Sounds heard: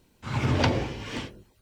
drawer open or close, domestic sounds and home sounds